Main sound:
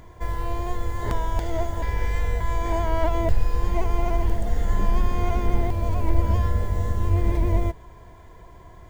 mosquito